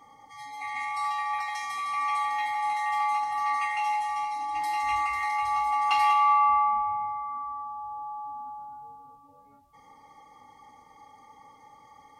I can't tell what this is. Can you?
These are sounds made by hitting gas bottles (Helium, Nitrous Oxide, Oxygen etc) in a Hospital in Kent, England.
bottle, gas, gong, hospital, metal, percussion